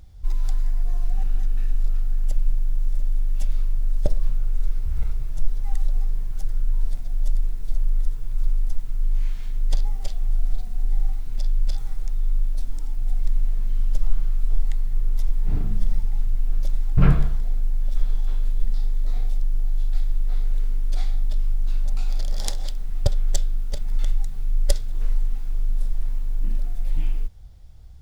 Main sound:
mosquito